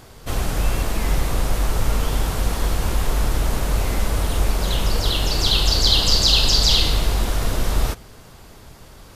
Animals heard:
Ovenbird, Red-breasted Nuthatch